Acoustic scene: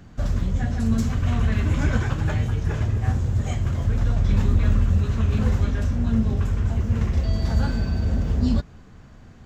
bus